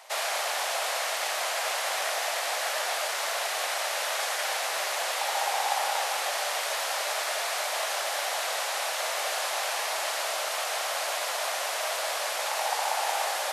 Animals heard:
unidentified bird